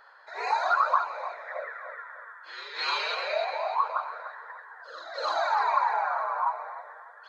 a lo fi aural interpretation of an alien landscape.....circa 1950.
sci-fi, alien-landscape, b-movie, 50s, alien-effects, spaceship, alien-fx